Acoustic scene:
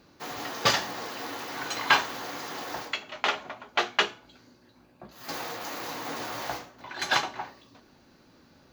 kitchen